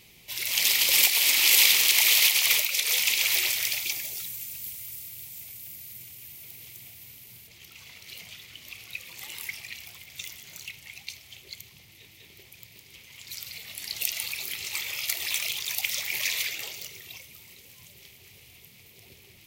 A re-arranged field recording. Original recording and arrangement by jcg- Aquatic Park S.F. Ca USA. loopable.